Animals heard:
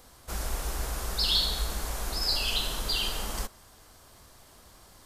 Red-eyed Vireo